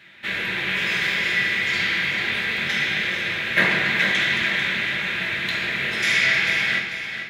20080229 airport Niederrhei
Binaural recording of the waiting lobby of the Ryanair airport in Niederrhein.
29-02-2008
talking, binaural, people, airport, niederrhein, large, field-recording, hall